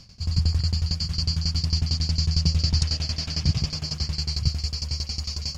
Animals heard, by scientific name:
Cicada orni